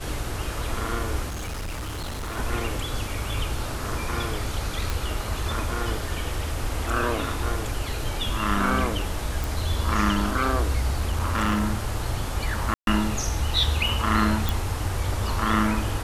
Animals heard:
Gray Catbird